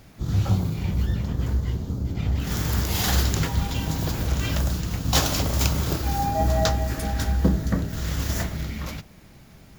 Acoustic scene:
elevator